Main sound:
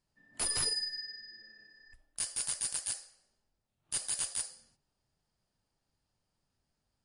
bicycle